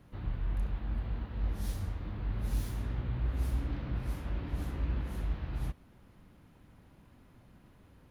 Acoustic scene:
residential area